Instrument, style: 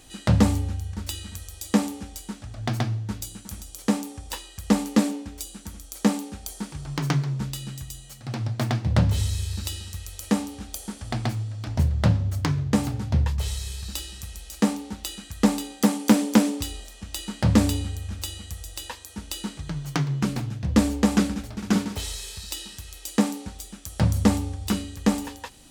drum kit, latin